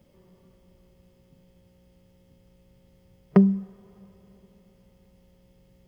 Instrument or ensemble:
electric guitar